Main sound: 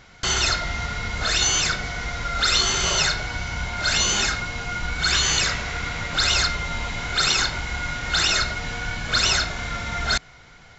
slide rail